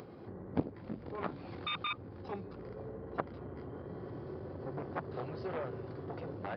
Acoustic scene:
car